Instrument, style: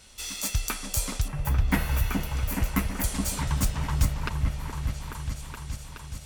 drum kit, jazz